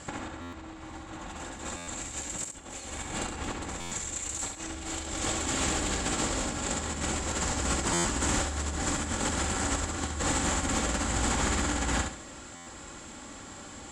nigt atmosphere with close sounds of train in slow motion and some cars passing by. location - bratislava, slovakia